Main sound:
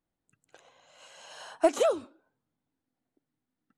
sneeze